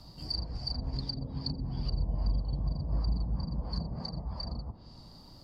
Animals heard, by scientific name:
Gryllus campestris